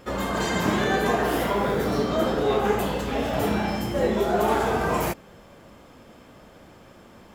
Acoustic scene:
cafe